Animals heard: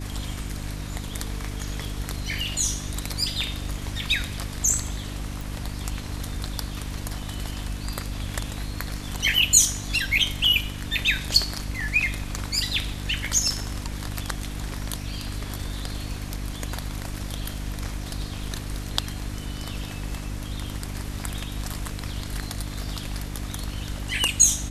Black-capped Chickadee, Eastern Wood-Pewee, Gray Catbird, Red-eyed Vireo